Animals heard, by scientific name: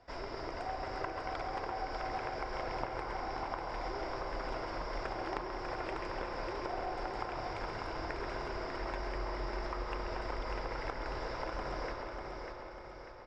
Dendropsophus cruzi